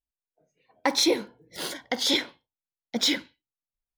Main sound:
sneeze